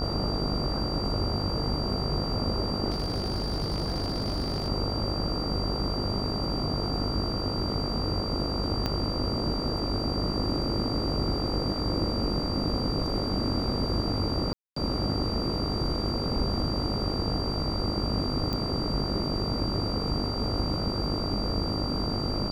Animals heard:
Canada Goose